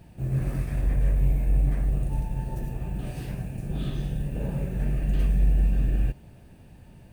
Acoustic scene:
elevator